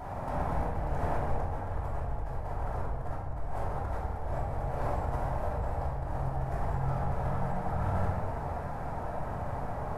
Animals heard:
American Crow